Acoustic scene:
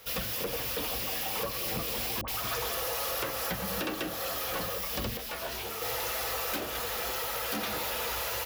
kitchen